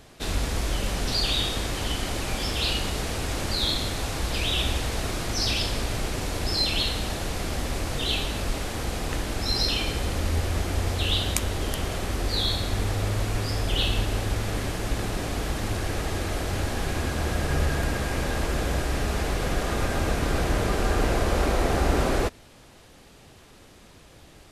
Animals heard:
Red-eyed Vireo